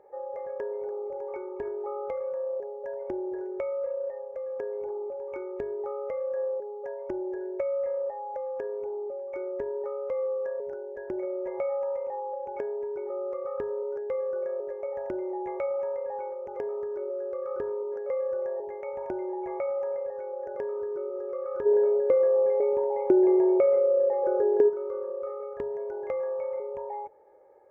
A soothing bell drum chained through delay and a stereo phaser. The delay time is modulated by an odd-length clock trigger via the 8FACE preset sequencer.
ambient, vcv-rack, modular-synthesis, modular, melodic, synthesis, drone